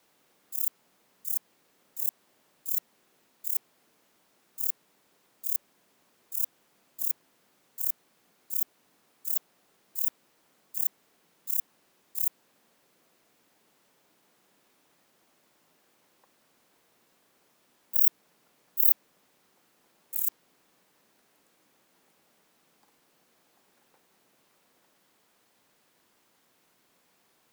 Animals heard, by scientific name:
Pterolepis spoliata